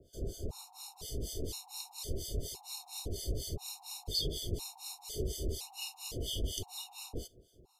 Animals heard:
Black-and-white Warbler, Red-eyed Vireo, Scarlet Tanager